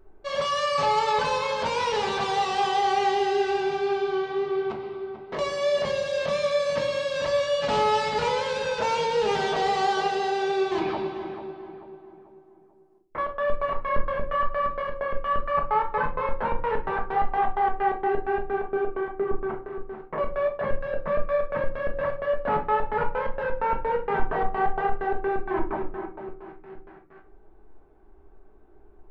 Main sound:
guitar